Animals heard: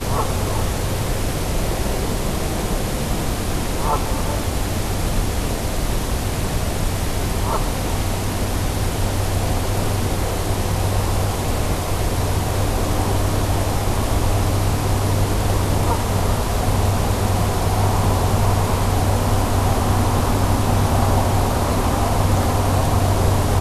Canada Goose